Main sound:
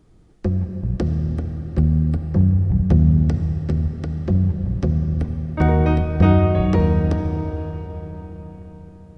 piano